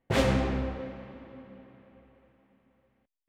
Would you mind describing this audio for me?
⇢ GREAT Synth 2 C
Synth C. Processed in Lmms by applying effects.